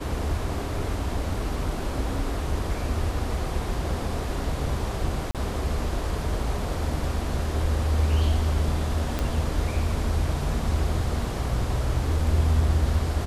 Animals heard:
Great Crested Flycatcher